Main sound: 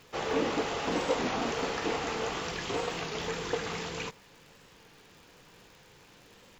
pump